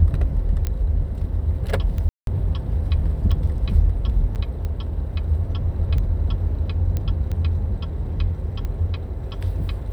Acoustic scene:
car